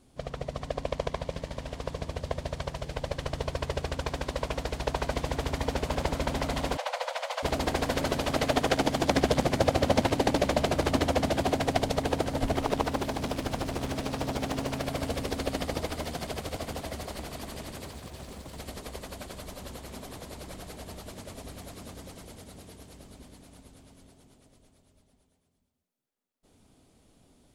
A brief sound clip of a helicopter landing on the Wellington waterfront.